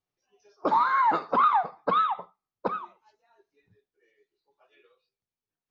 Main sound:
cough